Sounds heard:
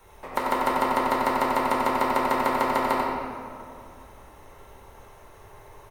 domestic sounds and home sounds